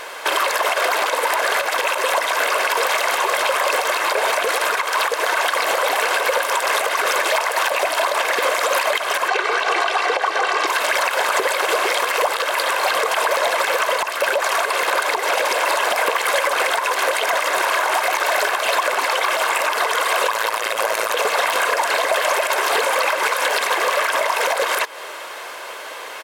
Small River 1 - Medium fast - Close
Collection of 3 places of a smaller river, sorted from slow/quiet to fast/loud.
each spot has 3 perspectives: close, semi close, and distant.
recorded with the M/S capsule of a Zoom H6, so it is mono compatible.
perspectives, river, stream, water, water-flowing